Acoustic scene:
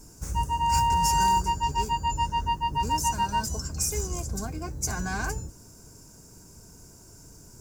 car